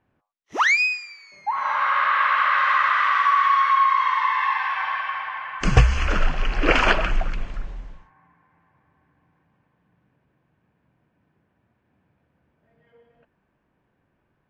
boing scream splash
made this for a sound track for home movie with grand kids
made, up